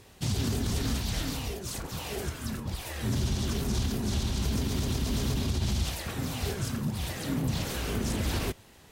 Futuristic Battlefield
Source sounds - Laser sound effects made in NI Massive. Cinematic bass drums. and drones all processed in Alchemy's spectral synthesis function. Then sent to New Sonic Art's 'Granite' for an extremely heavy touch of granular manipulation mainly using the 'space' and 'speed' function.